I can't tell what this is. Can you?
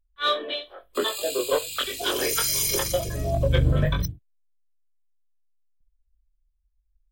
radio shudders6x
shudder, radio, sound-effect, grm-tools